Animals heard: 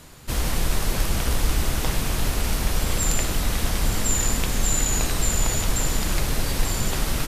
Brown Creeper